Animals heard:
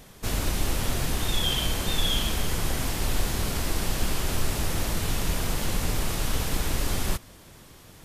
Blue Jay